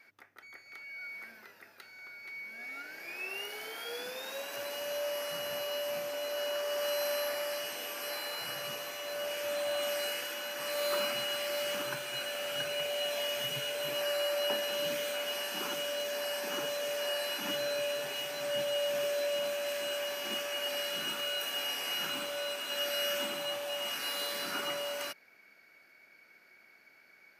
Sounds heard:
vacuum cleaner